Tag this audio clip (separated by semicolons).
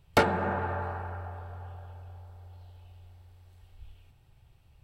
field-recording; hit